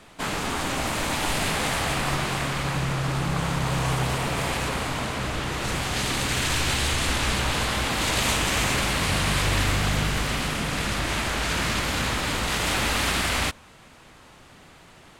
сars driving dirt 2
Cars driving on a dirt. Early spring. Entrance to the Oktyabrskiy bridge.
Recorded 31-03-2013.
XY-stereo.
Tascam DR-40, deadcat